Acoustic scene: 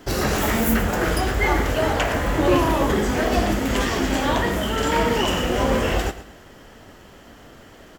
crowded indoor